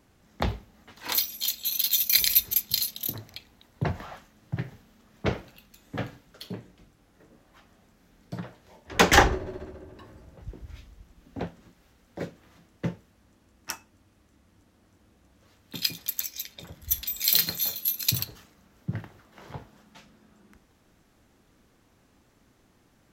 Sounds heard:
door open close, footsteps, keychain